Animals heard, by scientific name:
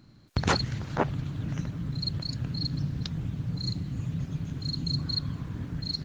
Gryllus campestris